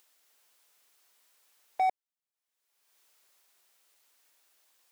Battlezone Radar Noise
A remake of the radar noise from the old arcade game 'Battlezone'
battle, battlezone, beep, boop, ping, radar, red-tape, tank, zone